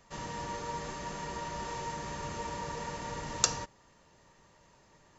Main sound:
valve